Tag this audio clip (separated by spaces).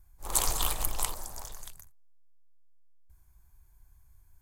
bathroom cloth fabric onto poured